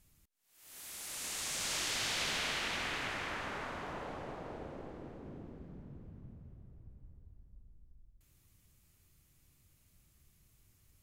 A white noise downwards sweep.